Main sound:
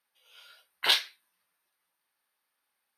sneeze